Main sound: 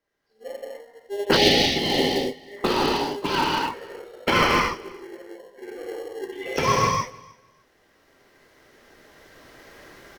cough